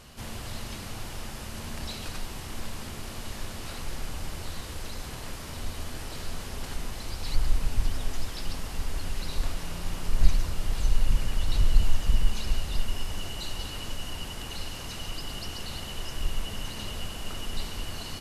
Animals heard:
Black-headed Saltator, Rufous-capped Warbler